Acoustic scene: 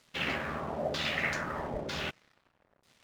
restroom